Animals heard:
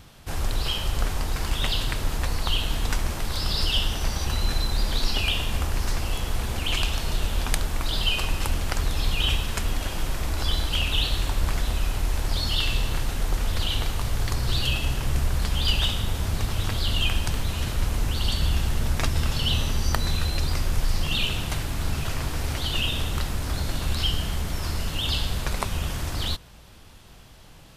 Black-throated Green Warbler, Red-eyed Vireo